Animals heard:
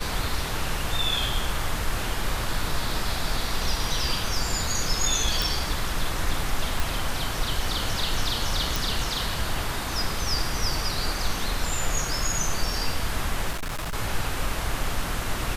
Blue Jay, Brown Creeper, Louisiana Waterthrush, Ovenbird